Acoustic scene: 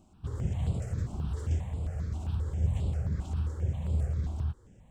bus